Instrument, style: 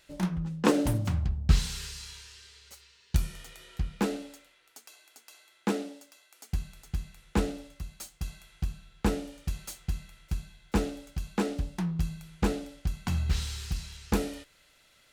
drum kit, pop